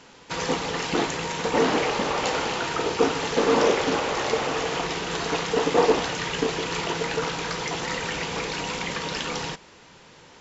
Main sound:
pump